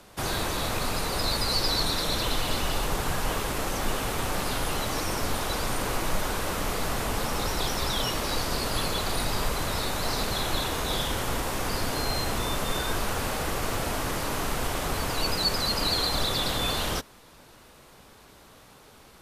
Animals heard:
Green-tailed Towhee, MacGillivray's Warbler, Mountain Chickadee, Mountain Quail, Yellow-rumped Warbler